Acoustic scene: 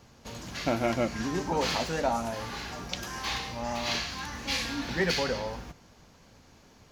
restaurant